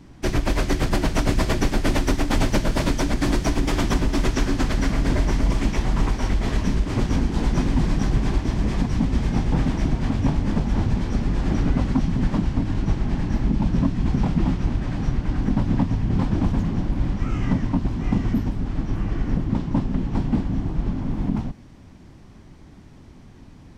Steam Train Revisited
A stereo field recording of a narrow gauge steam train starting off uphill and it picks up speed as it gets closer. Recorded on a bend on the Ffestiniog Railway with a Zoom H2 on-board rear mics.Remastered to sound bigger.
crow, field-recording, locomotive, machinery, request, stereo